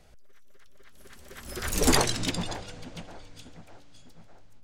This is a stereophonic doppler effect of something mechanical passing from right to left. Excellent sound effect for video transitions and games.